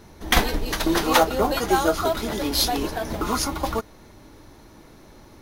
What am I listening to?
From summer 2008 trip around Europe, recorded with my Creative mp3 player.Announcement on train in 3 languages!
train, travel, field-recording